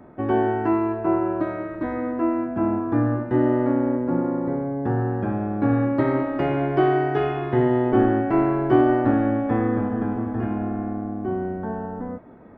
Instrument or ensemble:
solo piano